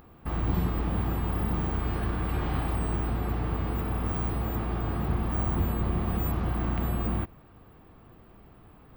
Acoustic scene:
bus